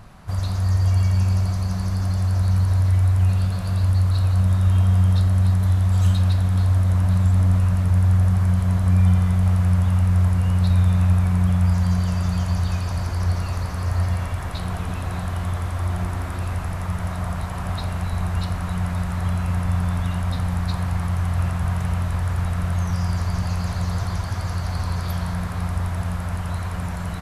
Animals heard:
Common Grackle, Red-winged Blackbird, Swamp Sparrow